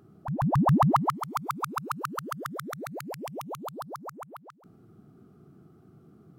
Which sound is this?
Cartoon, Drowning 01
Cartoon, Drowning.
If you enjoyed the sound, please STAR, COMMENT, SPREAD THE WORD!🗣 It really helps!
More content Otw!